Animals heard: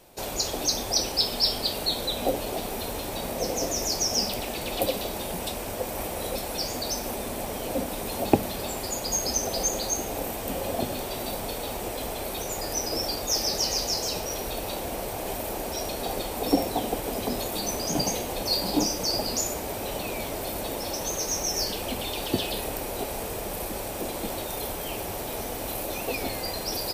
Brown Woodland-Warbler, Common Buzzard